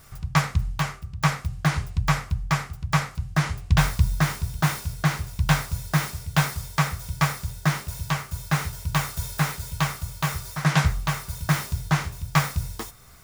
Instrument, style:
drum kit, punk